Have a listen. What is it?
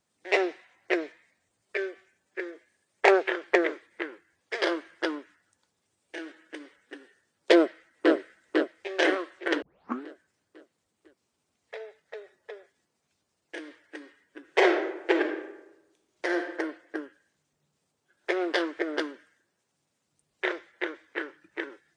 Green frog, croaking
Green frog croaking
croak, frog, green, ribbit